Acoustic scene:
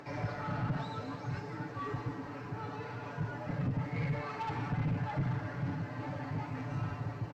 park